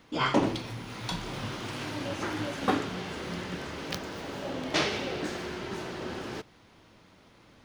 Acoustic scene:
elevator